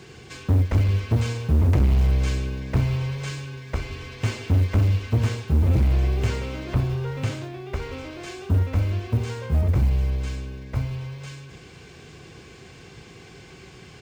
harriaccousticloop2120bpm Hello Mix
put that in here and made a nice loop. bass by harri, just search the username